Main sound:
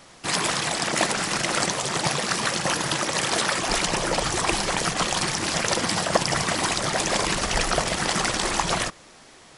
stream or river